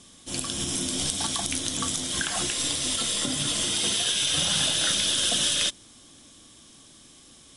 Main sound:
drip